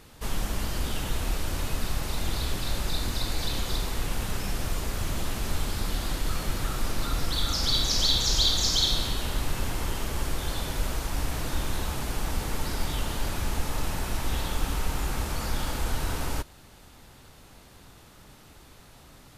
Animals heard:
American Crow, Blackburnian Warbler, Ovenbird, Red-eyed Vireo